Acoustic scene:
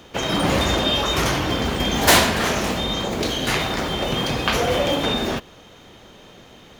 subway station